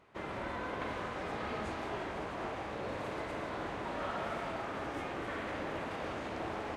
StructureLarge internal ambience - children in distance
airport, ambience, atmosphere, building, crowd, hall, large-building, large-space, mall, murmur, outdoors, people, school, shopping-centre, station